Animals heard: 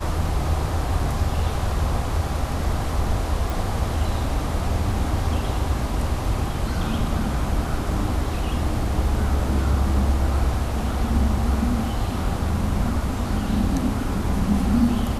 Red-eyed Vireo